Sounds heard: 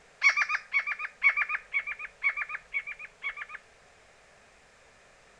bird vocalization and bird call and bird song, bird, wild animals, animal